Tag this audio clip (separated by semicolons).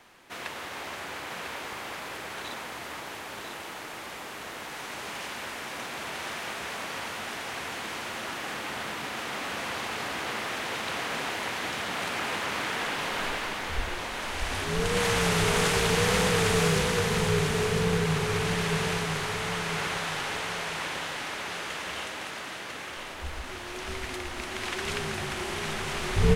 howl; loop; request; stereo; wind